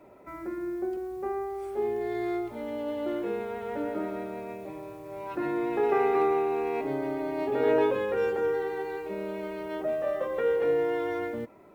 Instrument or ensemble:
accompanied violin